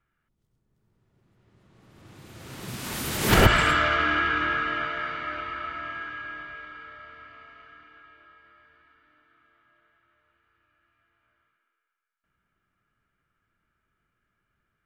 Trailer hit 8
Industrial Sounds M/S Recording --> The recorded audio is processed in logic by using different FX like (reverse/reverb/delay/all kinds of phasing stuff)
Enjoy!
sound, hits, effect, garage, design, film, boom, fx, effects, woosh, cinema